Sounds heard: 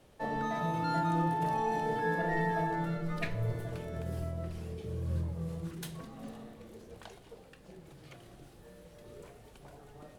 musical instrument, music